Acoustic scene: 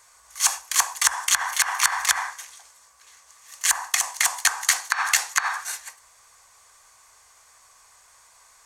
kitchen